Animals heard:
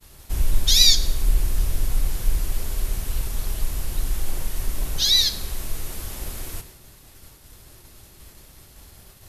Hawaii Amakihi